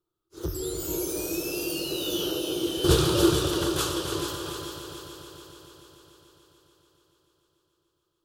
Magical Elf Entrance
A sound design used for a theme park's Holiday show where an elf suddenly appears and flies into a small room full of objects.
christmas, holiday, debris, bang, rocket, elf, xmas, fly, boom, magic, crash